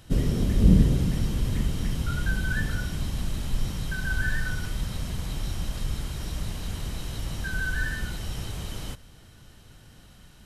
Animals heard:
Long-tailed Manakin